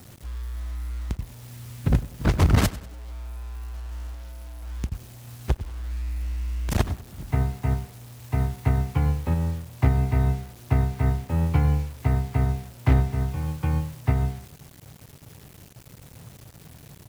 Diferentes ruidos electromagnéticos. Various electromagnetic noises.